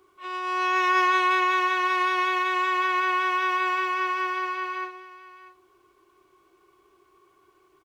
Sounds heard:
bowed string instrument, musical instrument, music